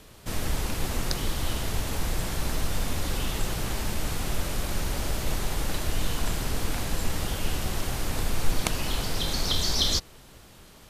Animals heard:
Ovenbird, Red-eyed Vireo